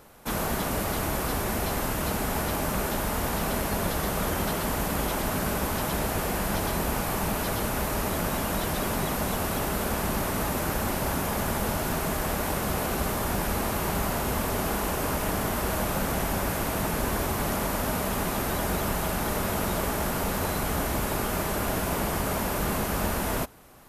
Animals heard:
Rock Wren, White-crowned Sparrow